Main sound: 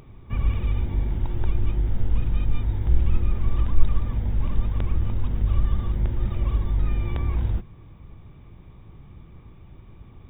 mosquito